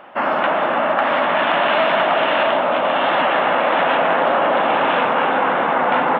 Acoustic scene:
subway station